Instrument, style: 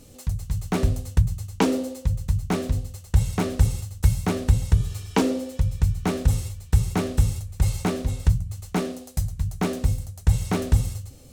drum kit, rock